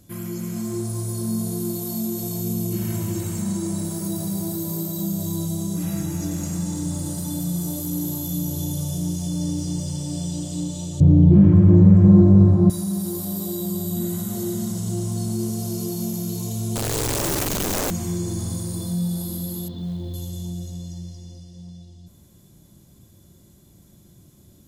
Live - Space Pad 04
Live Krystal Cosmic Pads